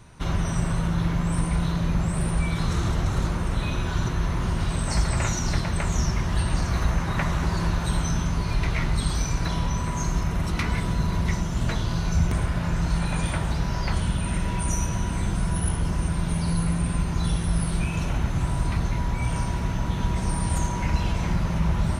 metal gate with birds behind it
Kind of a weird sound! Birds behind a large metal garage door in Brooklyn. Recorded with an iPhone. Also wind and street noise. Good luck using this one!
field-recording, gate, street